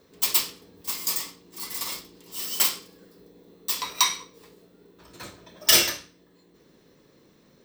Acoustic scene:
kitchen